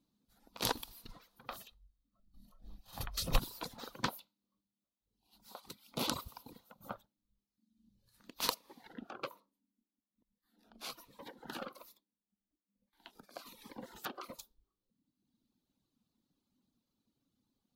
Softer pages turning over.